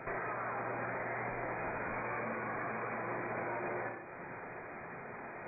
Inside the Smithsonian Museum of Racism and Genocide recorded with DS-40 as the left microphone mysteriously stopped working and salvaged as a monophonic recording in Wavosaur.